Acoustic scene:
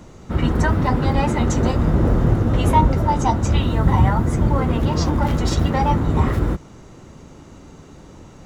subway